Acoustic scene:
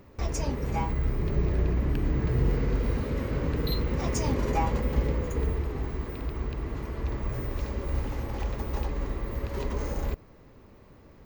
bus